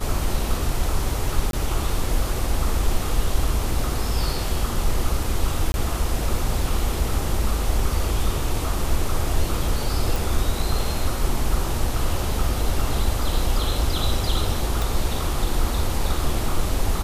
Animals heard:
Eastern Wood pewee, Ovenbird, Unknown Mammal